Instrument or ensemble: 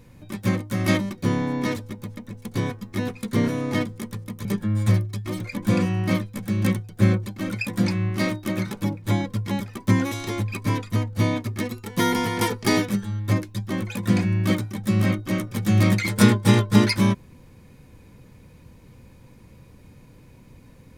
acoustic guitar